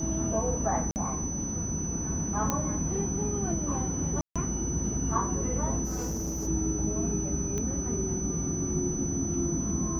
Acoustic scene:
subway